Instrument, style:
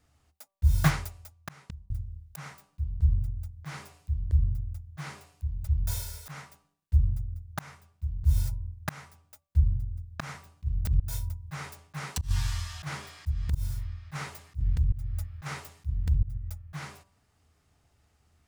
drum kit, rock